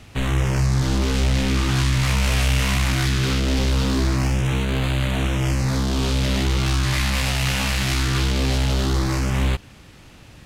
ABRSV RCS 003
Driven reece bass, recorded in C, cycled (with loop points)
bass, driven, drum-n-bass, harsh, heavy, reece